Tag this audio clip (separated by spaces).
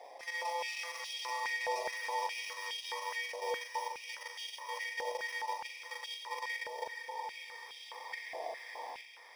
door stretched-sound eerie scary squeak drone processed unsettling artificial horror stretched long